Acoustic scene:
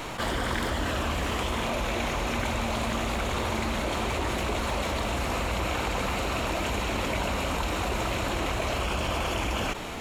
park